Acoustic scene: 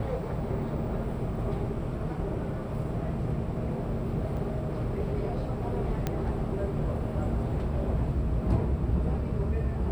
subway